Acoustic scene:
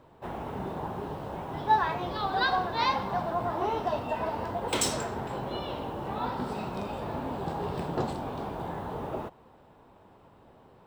residential area